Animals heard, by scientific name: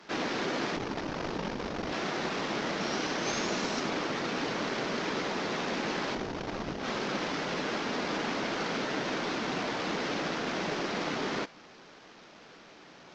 Cyphoderris monstrosa